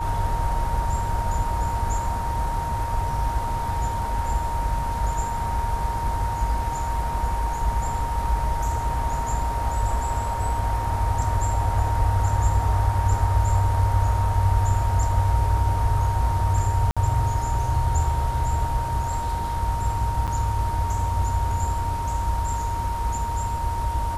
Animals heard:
Black-capped Chickadee, Northern Cardinal